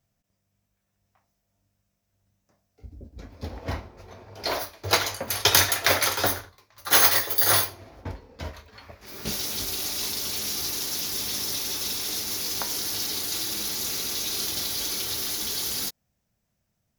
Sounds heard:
cutlery dishes, running water, wardrobe drawer open close